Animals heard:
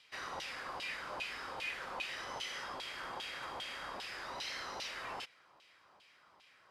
unidentified bird